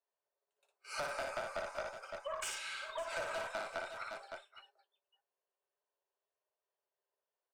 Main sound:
laughter